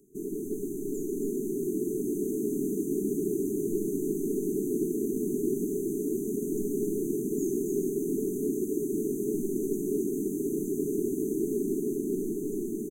Pink Lakes Wind Atmos #2
The atmos of a small she oak forest at the edge of Pink Lakes Salt Lakes in Victoria Australia. I love the sound these trees make and "tune into them" whenever they are around.
Still looking for the perfect wind recording!
Recorded with a MS set up using a Sennheiser 416 paired with Sennheiser Mkh-30 into a Zoom H4n. I then synced this up with another recording from a different position using a Zoom 4n.
trees, birds, ambient, field-recording, desert, ambience, atmos, gusts, wind, white-noise, ambiance, nature, atmosphere, windy, Australia